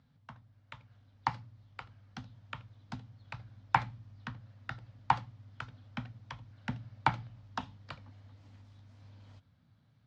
TYPING TINY
Slow typing on a MacBook Pro, clear and simple.